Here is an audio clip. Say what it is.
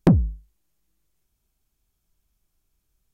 Arturia Drumbrute Analogue Drums sampled and compressed through Joe Meek C2 Optical Compressor